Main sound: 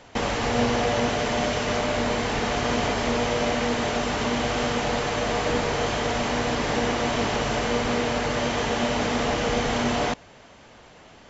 fan